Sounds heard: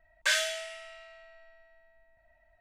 gong, percussion, musical instrument, music